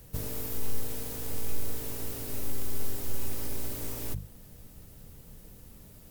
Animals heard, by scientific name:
Poecilimon lodosi